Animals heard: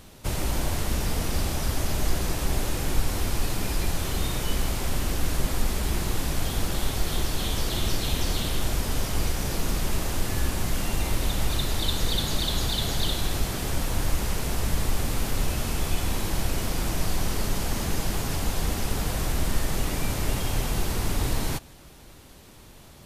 Blackburnian Warbler, Hermit Thrush, Ovenbird